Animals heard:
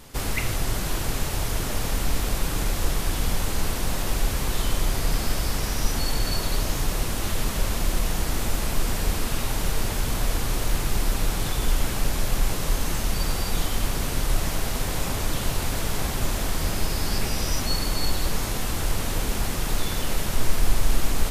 Black-throated Green Warbler, Blue-headed Vireo, Swainson's Thrush